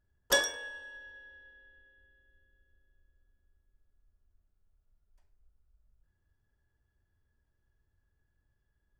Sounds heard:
keyboard (musical), musical instrument, music